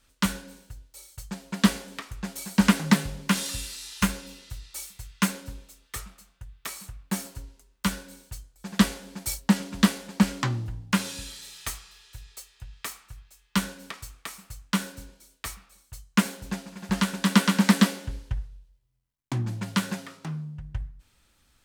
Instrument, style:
drum kit, reggae